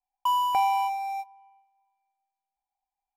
Doorbell Alert
8-bit style doorbell.
alert, 8-bit, asset